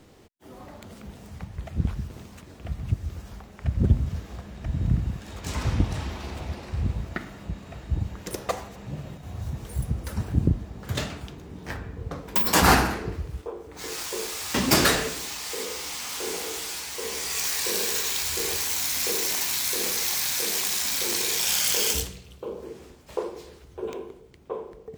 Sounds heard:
door open close, footsteps, running water